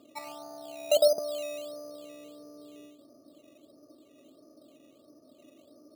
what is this
PPG 009 Noisy Digital Octaver E2
This sample is part of the "PPG
MULTISAMPLE 009 Noisy Digital Octaver" sample pack. It is a digital
sound effect that has some repetitions with a pitch that is one octave
higher. In the sample pack there are 16 samples evenly spread across 5
octaves (C1 till C6). The note in the sample name (C, E or G#) does
indicate the pitch of the sound but the key on my keyboard. The sound
was created on the PPG VSTi. After that normalising and fades where applied within Cubase SX.
digital, experimental, multisample, ppg